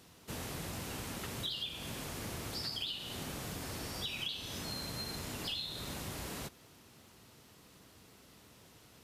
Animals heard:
Black-throated Green Warbler, Red-eyed Vireo